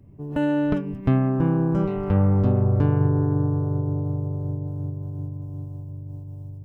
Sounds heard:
guitar, plucked string instrument, musical instrument, music